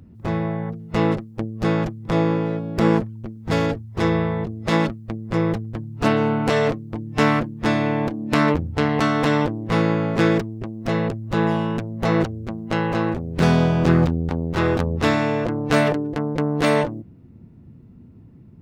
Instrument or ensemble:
acoustic guitar